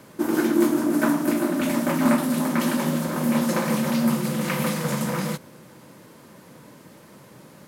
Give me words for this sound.
Bucket Tap water
Sounds recorded inside a toilet.